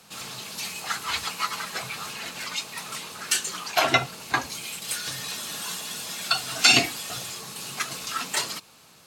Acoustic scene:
kitchen